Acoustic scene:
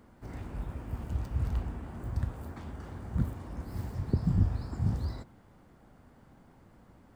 residential area